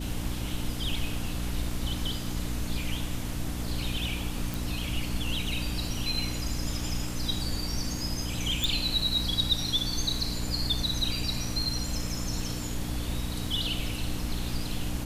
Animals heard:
Eastern Wood pewee, Ovenbird, Red-eyed Vireo, Winter Wren